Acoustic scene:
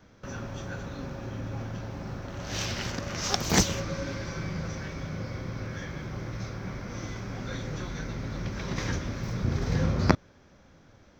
bus